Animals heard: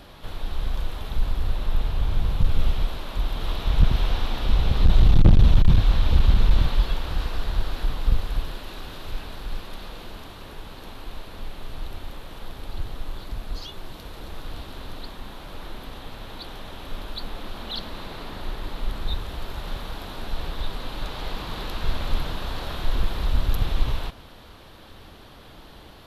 House Finch